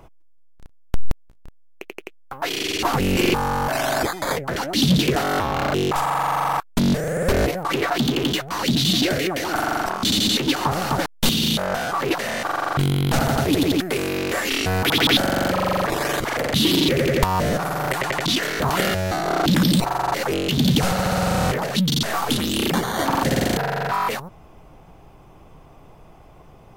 A nother hardcore loop.
If i had to give it a girls name i would pick,
.... Lacy
breakcore, dancefloor, devastation, skinny